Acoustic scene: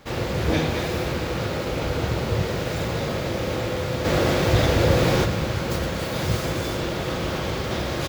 subway station